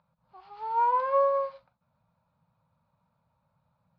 Sound of one siren, only once
alarm, siren, alert